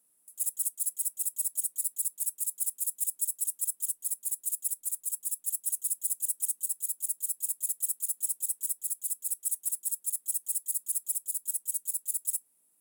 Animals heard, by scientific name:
Liara magna